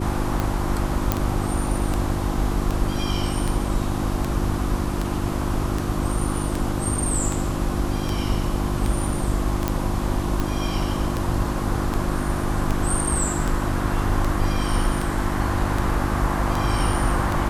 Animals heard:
Blue Jay, unidentified bird